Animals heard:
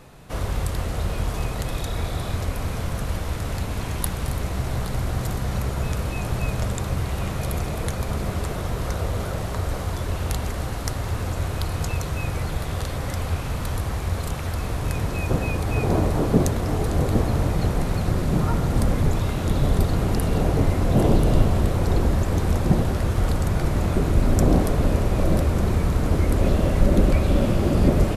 American Crow, Northern Cardinal, Tufted Titmouse